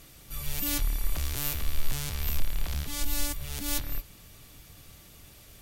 Galactic Knights Begleit 2
Empire, Knights, Jedi, Galactic